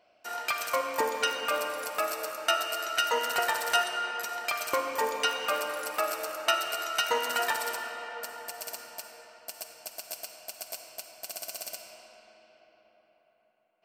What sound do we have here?
Created a loop in Audacity by hitting an old Coca Cola collectors glass with a spoon in several locations, altering the pitch of these sounds, and applying them in a rhythmic fashion. Ended up with a kinda creepy march-like sound.